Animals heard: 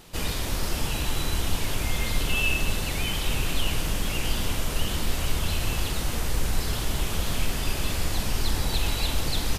Black-throated Green Warbler, Ovenbird, Red-eyed Vireo, Scarlet Tanager